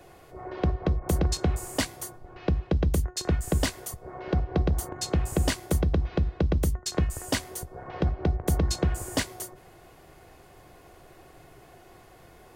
now beat synth 1
These sounds are from a new pack ive started of tracks i've worked on in 2015.
From dubstep to electro swing, full sounds or just synths and beats alone.
Have fun,
Bass, beat, Dance, Dj-Xin, Drum, Drums, EDM, Electro-funk, House, loop, Minimal, Sample, swing, Synth, Techno, Trippy, Xin